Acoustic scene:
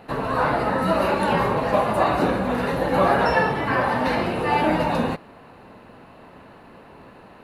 cafe